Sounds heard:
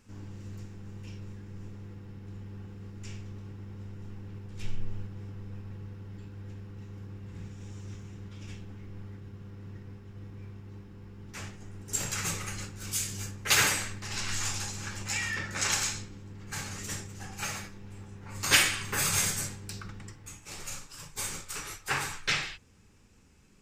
cutlery dishes, microwave